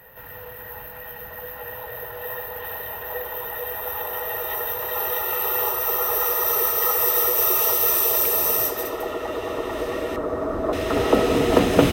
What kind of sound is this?
a train passes from left to right. the microphone is near the tracks. recorded with an sony fx1 camera.